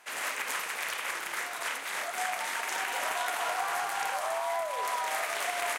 Nagranie oklasków na początku koncertu Jakuba Jurzyka w Białołęckim Ośrodku Kultury 15 marac 2015 roku